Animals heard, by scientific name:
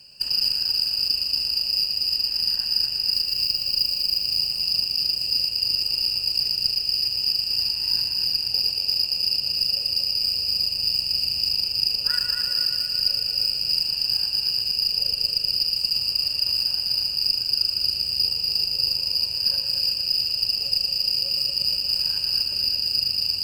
Gryllus bimaculatus